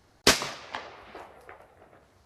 This is real shot sound effect that I've recorded on shooting range. Sound of 9MM.
9MM, Pistol, Shot